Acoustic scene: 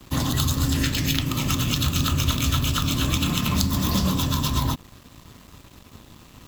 restroom